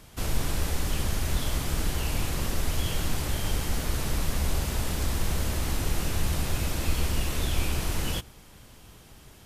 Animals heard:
Scarlet Tanager